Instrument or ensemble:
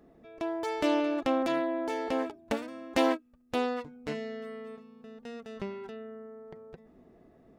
acoustic guitar